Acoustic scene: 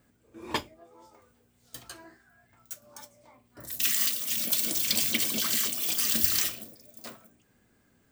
kitchen